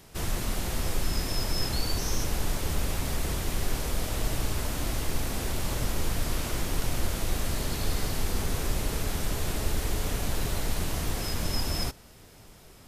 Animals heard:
Black-throated Green Warbler